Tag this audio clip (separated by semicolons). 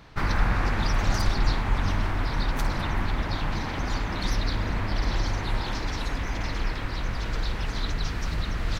ambience; street; binaural; birds; city; street-noise; ambient; field-recording; traffic